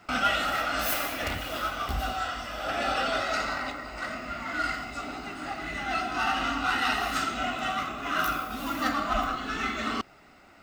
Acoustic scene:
cafe